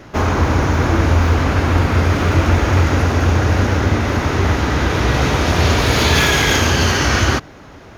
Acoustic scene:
street